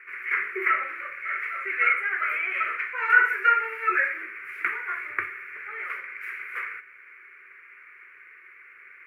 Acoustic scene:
crowded indoor